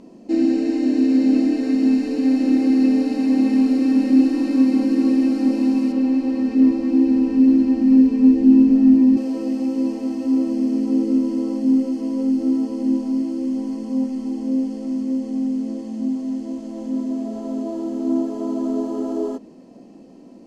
An ethereal sound made by processing female singing. Recording chain - Rode NT1-A (mic) - Sound Devices MixPre (preamp)
choir, vocal, synthetic-atmospheres, floating, female, ethereal, blurred, atmospheric, emotion, experimental, voice